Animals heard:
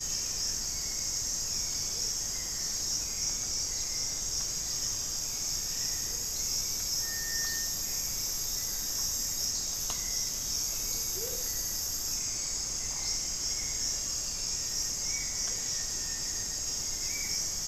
Amazonian Motmot, Black-faced Antthrush, Hauxwell's Thrush, Spot-winged Antshrike, unidentified bird